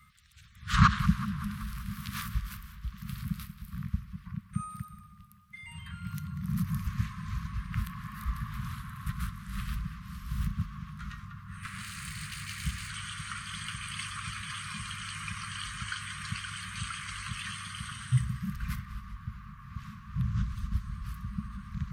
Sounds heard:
footsteps, microwave, running water